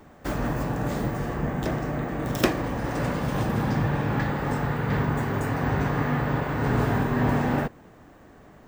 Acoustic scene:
elevator